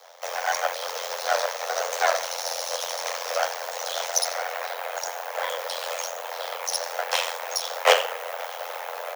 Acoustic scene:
residential area